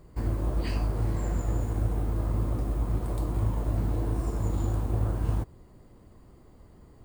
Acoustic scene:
park